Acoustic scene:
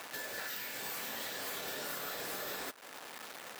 elevator